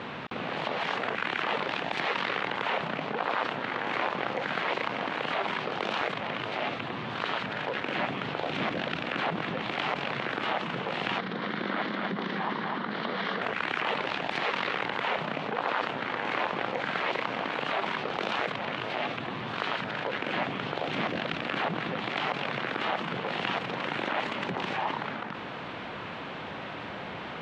A person walking on a thin layer of snow, making a crunchy sound. Recorded using an iPhone.
crunching, footsteps, walk, walking, snow